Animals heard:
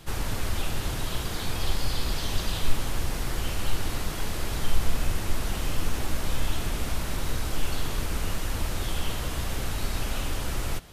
Ovenbird, Red-eyed Vireo